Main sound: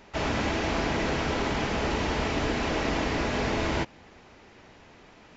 fan